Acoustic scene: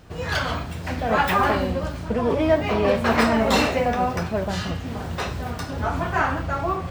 restaurant